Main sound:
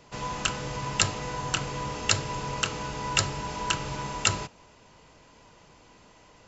valve